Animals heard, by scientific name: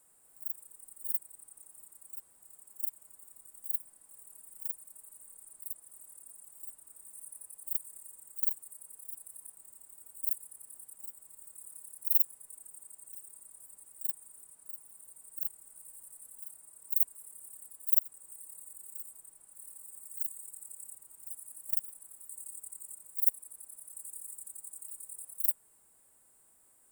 Pholidoptera femorata